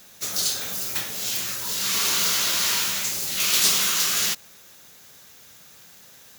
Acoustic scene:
restroom